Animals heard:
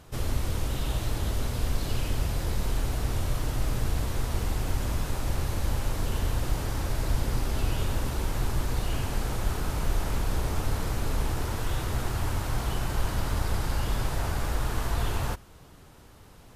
Ovenbird, Red-eyed Vireo